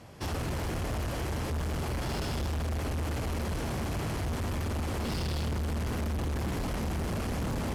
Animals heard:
Gray Catbird